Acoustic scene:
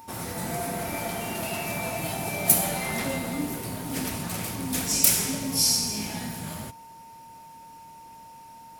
subway station